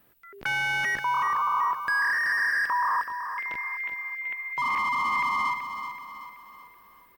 Dial-up sound
uhq version of dial up noise
internet, dialup, up, phone, connection, dial, modem, 56k, uhq